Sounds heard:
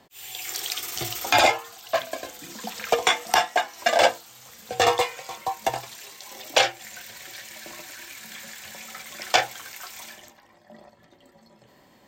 cutlery dishes, running water